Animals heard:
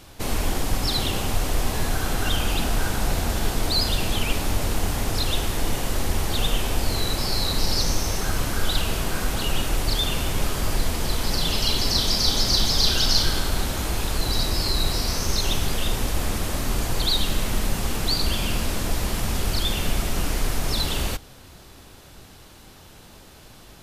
American Crow, Black-throated Blue Warbler, Ovenbird, Red-eyed Vireo